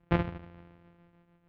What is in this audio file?
tom med
a percussion sample from a recording session using Will Vinton's studio drum set.
mid, percussion, studio, tom